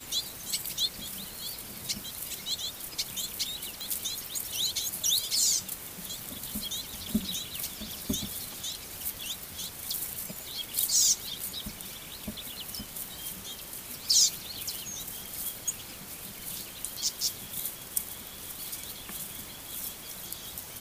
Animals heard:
Red-billed Firefinch, Tawny-flanked Prinia